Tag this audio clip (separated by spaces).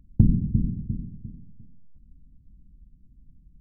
bang blow Deep echo hit impact intense percussion stroke tremble